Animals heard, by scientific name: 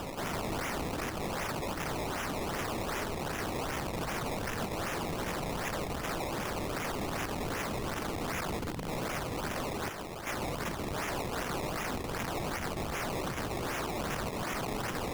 Oecanthus rileyi